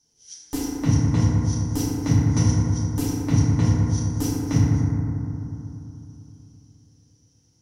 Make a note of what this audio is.
Drum Loop Disco(ish)
Beat, Disco, Drum, MPC